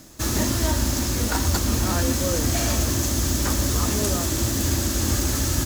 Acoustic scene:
restaurant